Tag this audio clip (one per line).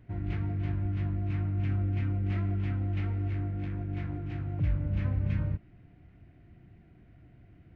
tribal
loops
Ice-breaker
electronic